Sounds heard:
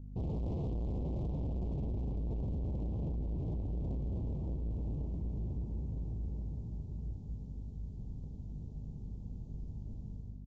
explosion